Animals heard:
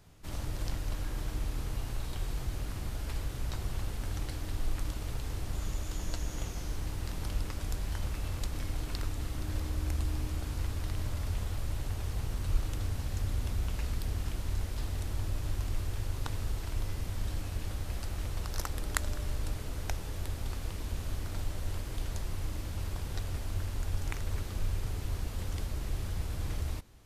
Black-capped Chickadee, Hermit Thrush